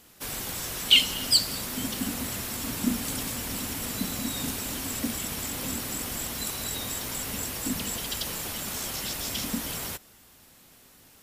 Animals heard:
Fork-tailed Drongo, Red-headed Weaver